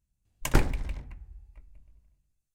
closing door
a big wooden door slamming shut, barn door